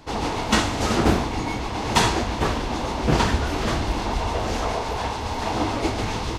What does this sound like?
Thailand passenger train between cars train moving, start, stop (1st half good track movement with loud metal creaks, 2nd half bassier less with track movement)
between, cars, field-recording, moving, passenger, Thailand, train